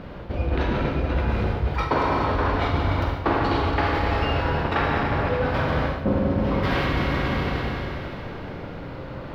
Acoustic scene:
restaurant